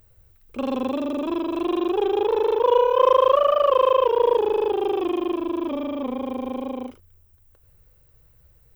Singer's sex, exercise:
female, scales